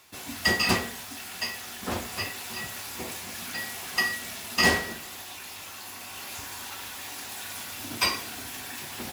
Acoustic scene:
kitchen